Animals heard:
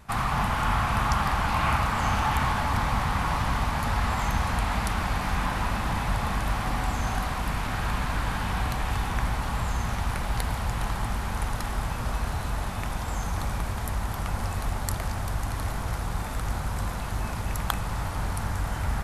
Tufted Titmouse